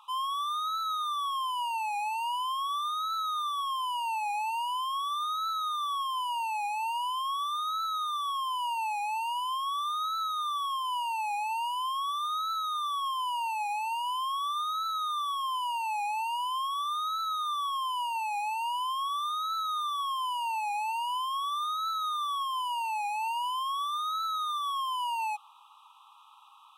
Synthesized high pitch siren.
This is a one of the results of my attempt to complete a school assignment.
We were supposed to create a siren sound with AudioGen synthesizer.
ambulance, police